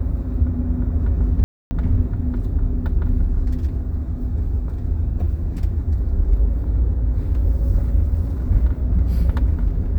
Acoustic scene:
car